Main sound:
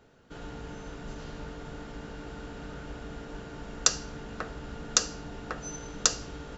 valve